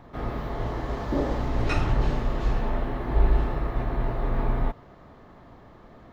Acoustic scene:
elevator